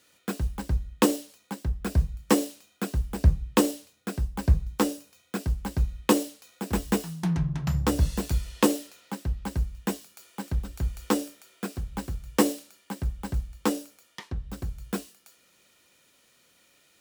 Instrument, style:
drum kit, rock